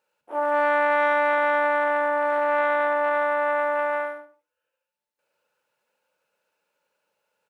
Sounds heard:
brass instrument, musical instrument, music